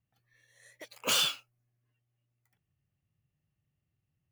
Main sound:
sneeze